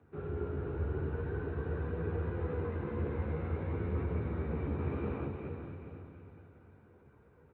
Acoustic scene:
subway